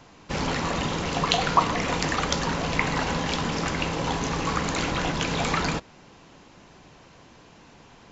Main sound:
pump